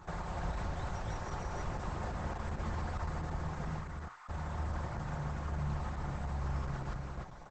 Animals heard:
American Goldfinch